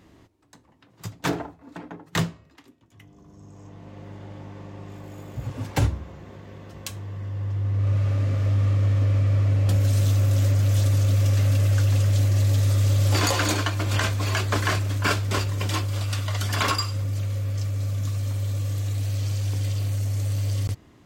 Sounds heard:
cutlery dishes, microwave, running water